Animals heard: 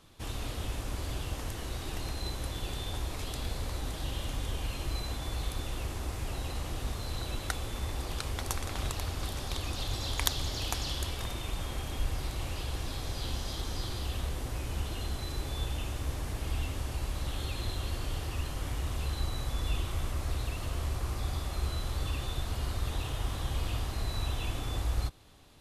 Black-capped Chickadee, Ovenbird, Red-eyed Vireo, Veery